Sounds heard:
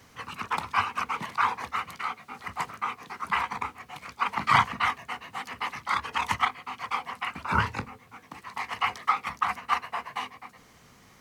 dog, domestic animals and pets, animal